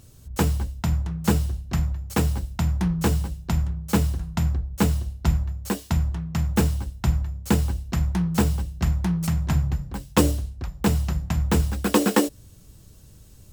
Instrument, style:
drum kit, rock